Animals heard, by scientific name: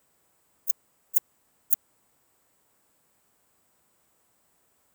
Eupholidoptera smyrnensis